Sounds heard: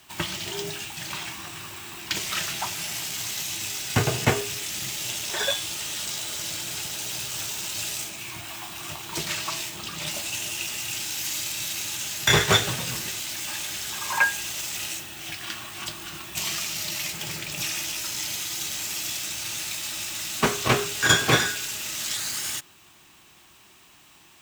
cutlery dishes, running water